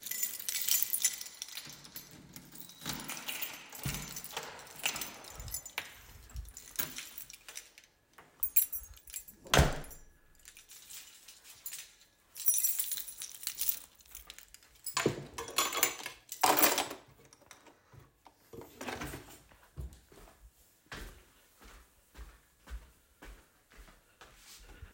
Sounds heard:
door open close, footsteps, keychain, wardrobe drawer open close